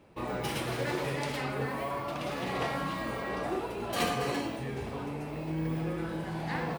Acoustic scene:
crowded indoor